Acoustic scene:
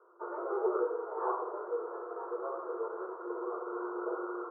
cafe